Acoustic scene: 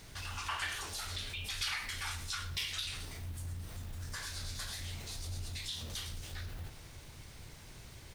restroom